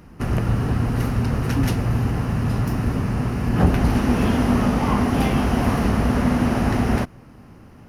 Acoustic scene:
subway